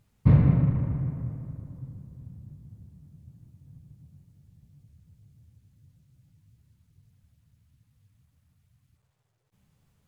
Frequency Impact 06
Synthesized using Adobe Audition
frequency, synthesis